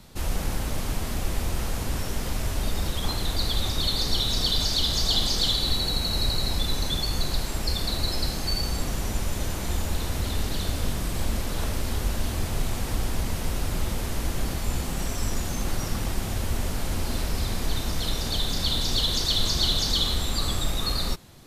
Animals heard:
American Crow, Brown Creeper, Golden-crowned Kinglet, Ovenbird, Winter Wren